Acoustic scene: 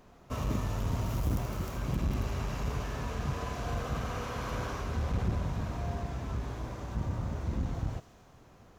street